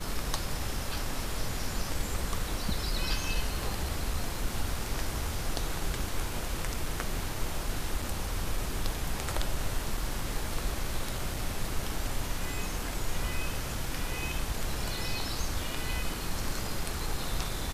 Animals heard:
Blackburnian Warbler, Magnolia Warbler, Red-breasted Nuthatch, Winter Wren, Yellow-rumped Warbler